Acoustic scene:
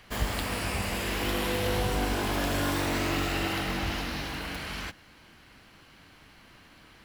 street